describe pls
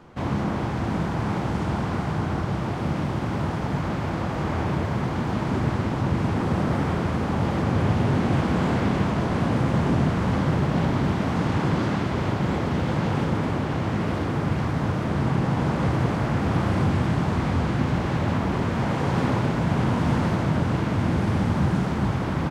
4ch field recording of a small rest area next to a German motorway, the A5 by Darmstadt. It is high summer afternoon, the motorway is fairly but not excessively busy.
The recorder is located on the parking strip, facing the motorway.
Recorded with a Zoom H2 with a Rycote windscreen.
These are the REAR channels, mics set to 120° dispersion.